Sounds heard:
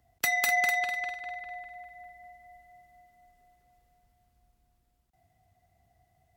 bell